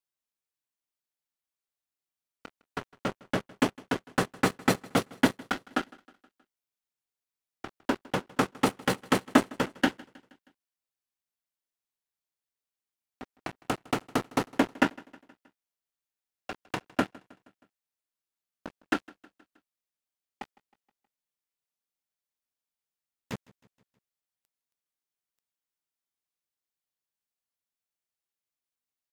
Wood Carving Off Mic
A stereo field recording of woodcarving, where the carver chops out a piece of Ash (Fraxinus excelsior) with a gouge and mallet to begin with and then finishes by hand.Captured in a stone walled, slate roof workshop with the mic(s) about 3m from work.The metallic sound heard during chopping is the vise handle rattling. Recording chain- Rode NT4>Fel Battery Preamp>Zoom H2 line in.
bench, carving, gouge, mallet, stereo, tapping, tools, wood, woodcarving, workbench, workshop, xy